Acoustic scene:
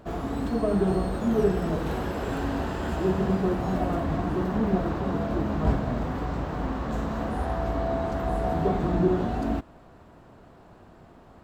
street